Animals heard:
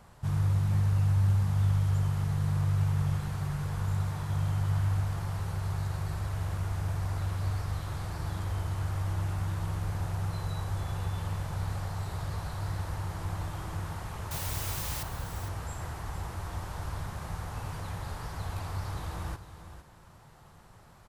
Black-capped Chickadee